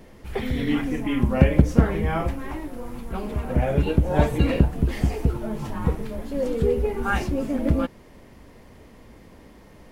It is about people laughing and talking